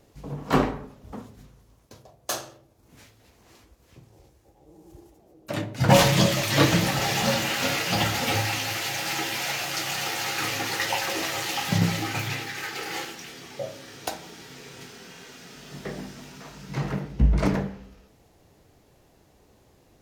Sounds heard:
door open close, light switch, toilet flushing